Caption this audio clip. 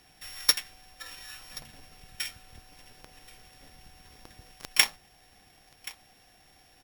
Queneau machine à repasser 03
machine a repasser industrielle
industrial, iron, machine, machinery, POWER